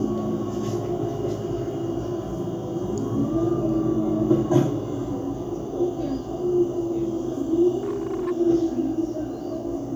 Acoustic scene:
bus